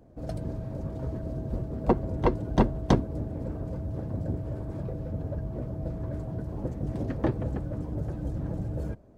SE MACHINES MILL's mechanism 08
One of the machines in watermill.
rec equipment - MKH 416, Tascam DR-680
industrial, machine